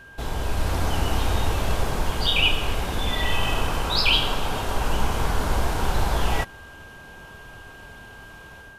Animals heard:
Red-eyed Vireo, Wood Thrush